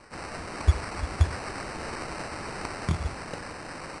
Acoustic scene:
restroom